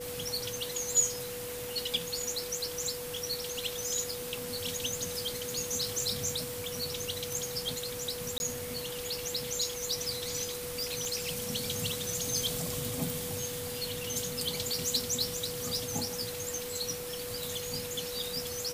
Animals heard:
Mariqua Sunbird